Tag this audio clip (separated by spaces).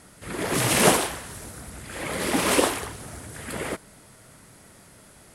beach breaking-waves coast coastal crashing field-recording ocean relaxing river sea seaside shore sound-of-water splash splashing surf water water-crash Water-sound wave waves